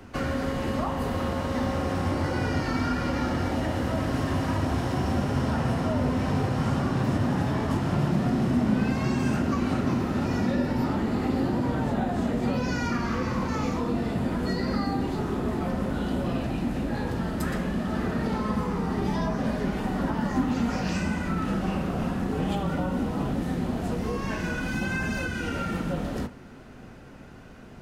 Subway platform at Duesseldorf main station, Germany. Trains entering/leaving, people passing by.
Recorded with a Zoom H1.
Am U-Bahnsteig Düsseldorf Hauptbahnhof. Bahnen fahren ein, Menschen kommen und gehen.